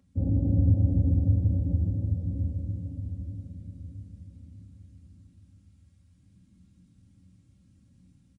Atomic Bomb
Huge kick/explosion like sound..
Bomb, Explosion, Atomic, Huge, end, Low, Atom, Bassdrum, Kick, Reverb, cinematic